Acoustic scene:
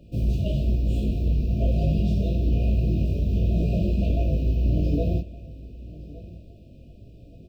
cafe